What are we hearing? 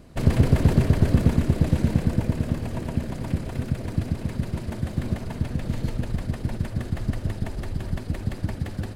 Kalastusvene, ajoa / Fishing boat running, wooden, 1-cylinder Wickström marine engine. Start and run, rec near the motor.
Puinen vene, keskimoottori Wickström, 1-sylinterinen. Käynnistys, tasaista ajoa mukana veneessä lähellä moottoria, putputusta.
Paikka/Place: Suomi / Finland / Kemiönsaari, Rosala
Aika/Date: 12.07.1990
Kalastus, Finnish-Broadcasting-Company, Soundfx, Vene, Finland, Boating, Vesiliikenne, Yleisradio, Yle, Fishing, Tehosteet, Field-Recording, Veneily, Boat